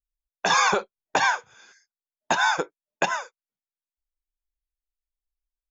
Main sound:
cough